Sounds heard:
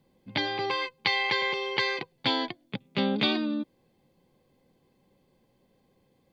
electric guitar, guitar, plucked string instrument, musical instrument, music